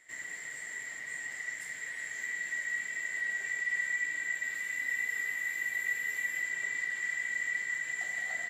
Tropical Forest Sunset Anmbient
Field-recording of a sunset in Minca, Colombia. The insect that is singing is call "las chicharras", they sing by the sunset. Record on July 2020 with Dictaphone on an iPhone 5.
SF Sounds Fiction
chicharras, Colombia, de, forest, insects, jungle, Marta, Minca, nature, Nevada, Santa, Sierra, Sunset, tropical